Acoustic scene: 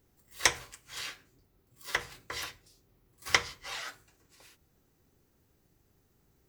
kitchen